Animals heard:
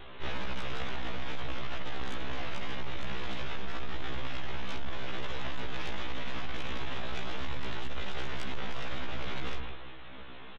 Pine Warbler, Yellow-rumped Warbler